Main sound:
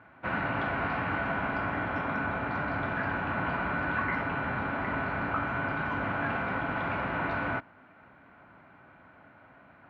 pump